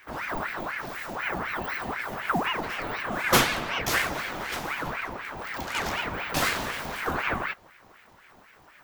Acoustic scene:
cafe